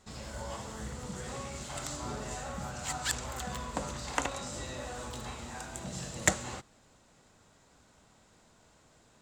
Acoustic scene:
restaurant